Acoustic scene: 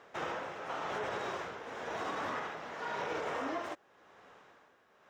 subway station